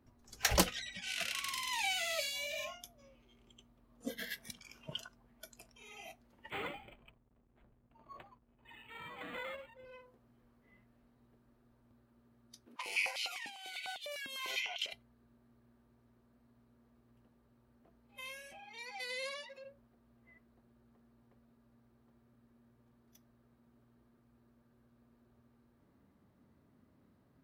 MyFreeSqueakyDoor NathanTarantla
My recording of a creaky door in my house before I put some oil on the hinge I've used in my audiobooks and productions. Enjoy!
squeaking, door, creak, squeaky, squeak, creaking, hinge, creaky, hinges, wood